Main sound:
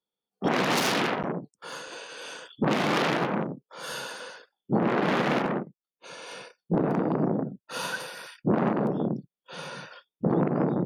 sigh